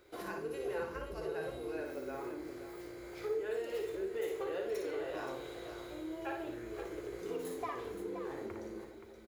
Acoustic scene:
restaurant